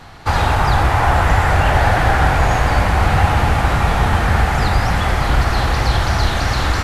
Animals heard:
Gray Catbird, Ovenbird